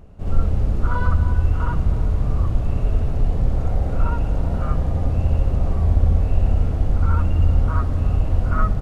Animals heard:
Canada Goose